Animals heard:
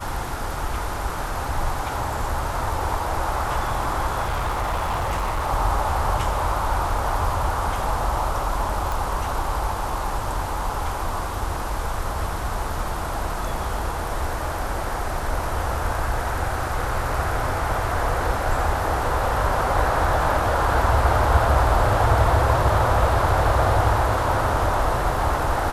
Common Grackle